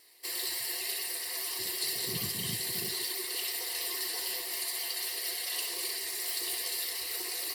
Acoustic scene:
restroom